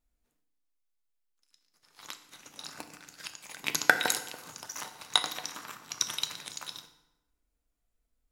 Playing with Stones
Playing with a pile of stones
Rode NTG2
2018